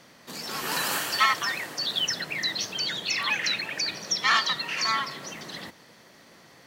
Kwade Hoek songbirds and others
Chiffchaff, nightingale and many other birds singing their springsong in the dune valley at Kwade Hoek on the Dutch isle of Goeree.
Recorded with iPhone 5s on May 15th 2015.
birds, birdsong, dune-valley, field-recording, nature, spring